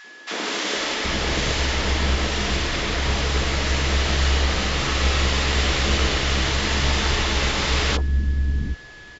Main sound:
fan